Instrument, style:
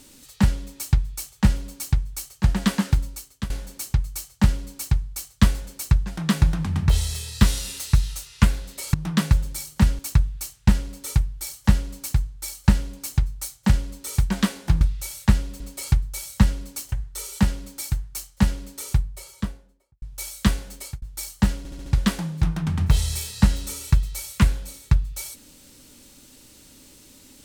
drum kit, dance